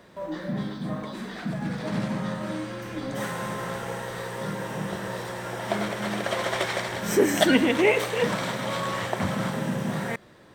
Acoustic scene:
cafe